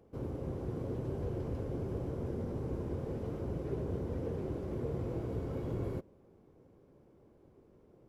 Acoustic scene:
subway